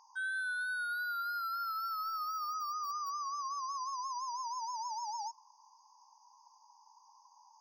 Generated with Cool Edit 96. Sounds like a UFO taking off...
multisample, mono